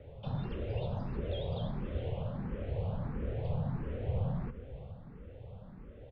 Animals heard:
Hermit Thrush, Indigo Bunting